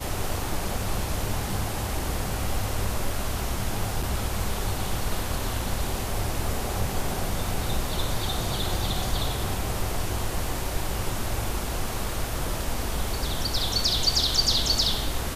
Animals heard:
Ovenbird